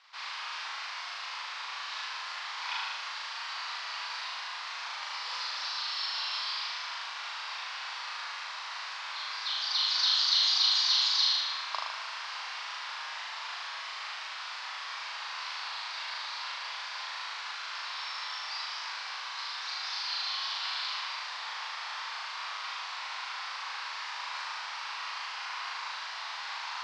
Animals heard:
Black-throated Green Warbler, Common Yellowthroat, Magnolia Warbler, Northern Waterthrush, Ovenbird